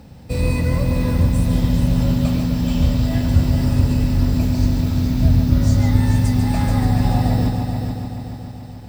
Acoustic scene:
car